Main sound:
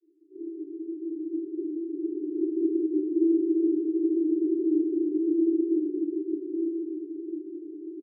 fan